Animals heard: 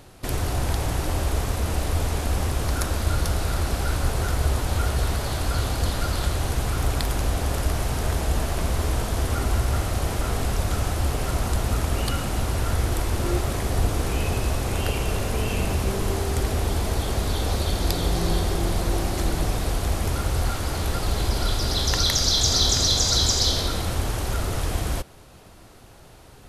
American Crow, Great Crested Flycatcher, Ovenbird